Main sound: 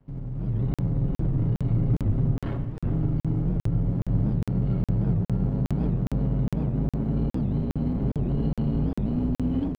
car